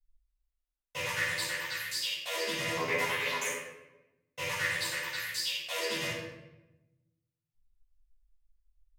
synth sequence using sylenth and camel audio camel phat